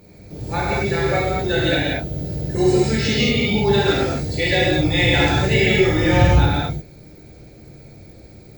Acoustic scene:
car